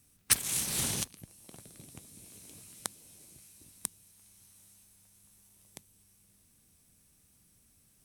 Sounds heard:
fire